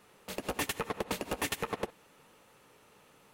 TECHNO TECHNO TECHNO
loop, techno